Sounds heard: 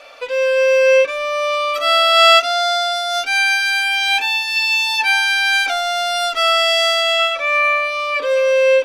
bowed string instrument, musical instrument, music